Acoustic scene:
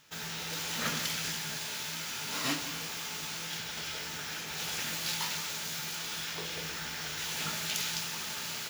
restroom